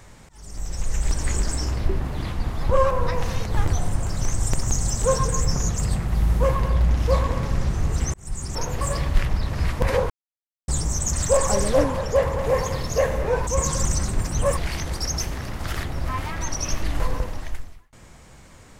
Gafarró Adrián, Lídia i Shelly
En aquest enregistrament s'escolta un gafarró. Que estava pujat a un arbre del parc de la Solidaritat, al Prat de Llobregat.
bird, deltasona, el-prat, field-recording, gafarro, park, serin, tree